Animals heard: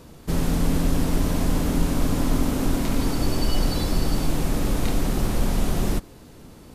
Dark-eyed Junco, Hermit Thrush